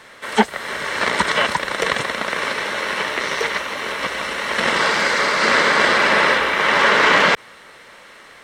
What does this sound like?
am tuning 2
Sweeping the dial across a portion of the MW radio band- sound of static and a few short voices. Recorded from an old Sony FM/MW/LW/SW radio reciever into a 4th-gen iPod touch around Feb 2015.
frequency, static, interference, voice, mw, tune, amplitude-modualation, am, sweep, tuning, radio, medium-wave, noise